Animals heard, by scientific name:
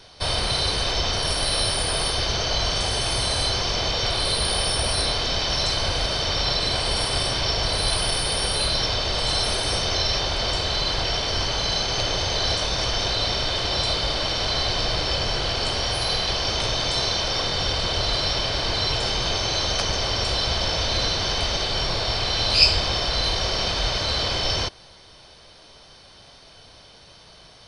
Dendropsophus minutus